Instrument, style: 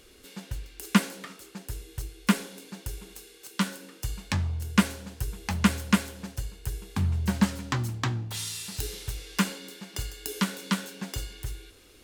drum kit, latin